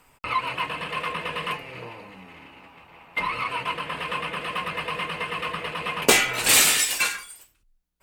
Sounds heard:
glass, engine, car, motor vehicle (road), vehicle